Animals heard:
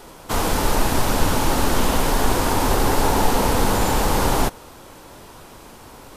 Brown Creeper